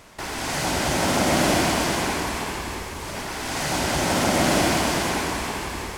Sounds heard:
ocean, water